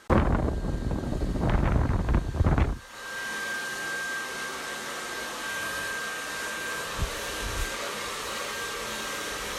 Just a random sound of a blow dryer.